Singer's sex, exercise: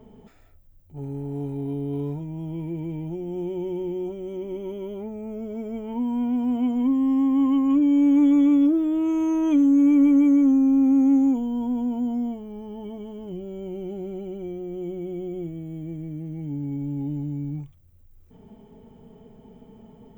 male, scales